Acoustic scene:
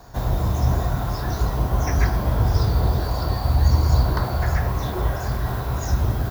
park